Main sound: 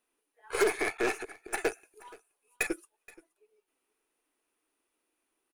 laughter